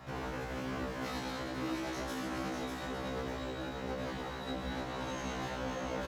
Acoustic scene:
subway station